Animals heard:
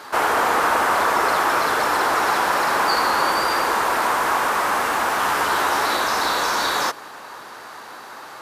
Broad-winged Hawk, Ovenbird